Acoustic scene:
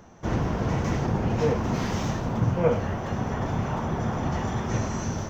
bus